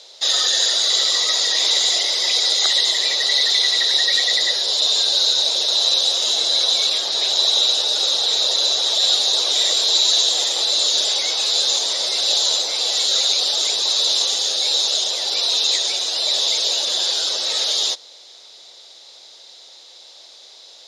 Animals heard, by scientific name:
Psaltoda plaga